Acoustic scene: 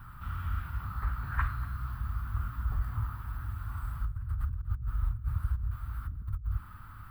residential area